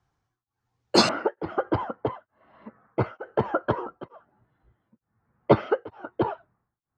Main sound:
cough